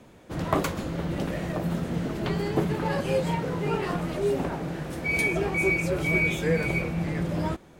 subway chelas
subway arrives at Chelas Station in Lisbon Portugal
chelas, subway, underground, lisboa